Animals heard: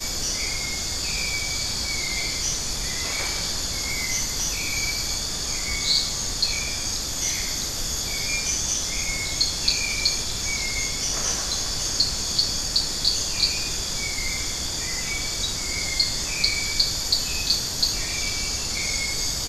Amazonian Pygmy-Owl, Hauxwell's Thrush, unidentified bird